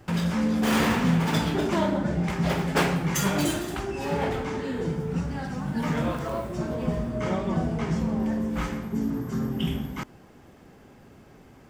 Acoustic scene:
cafe